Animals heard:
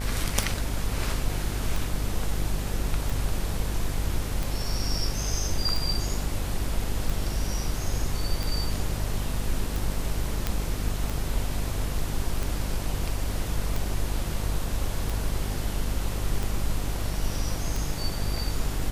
Black-throated Green Warbler